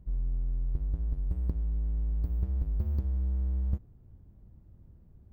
all square 8 bar 2.R
8 bars of square bass, low, unflanged, good for a hip hop or d&b bassline.....